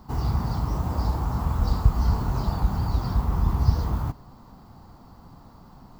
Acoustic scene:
park